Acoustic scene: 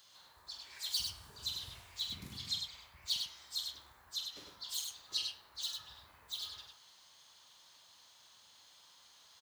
park